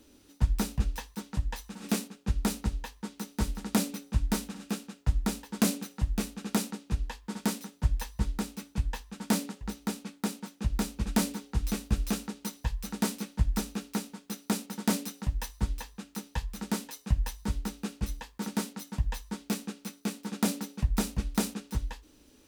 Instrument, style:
drum kit, latin